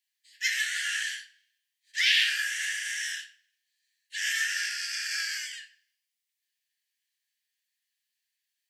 psycho screams 2
Woman screams in a state of pain delusion or psychosis
Sony ECM-99 stereo microphone to SonyMD (MZ-N707)